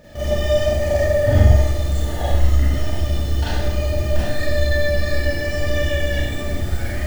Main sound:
mosquito